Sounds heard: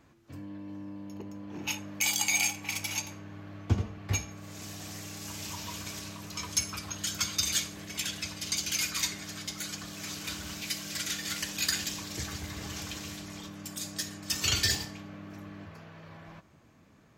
cutlery dishes, microwave, running water